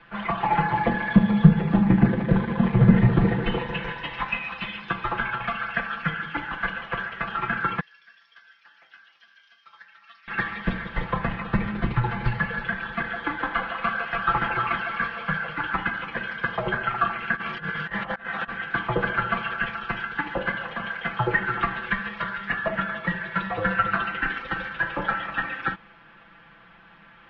qy700juno106+harmonizer
A repeating synth line with recorded cutoff and effects changes
analog, delay, pitchshifter, synth, synthesizer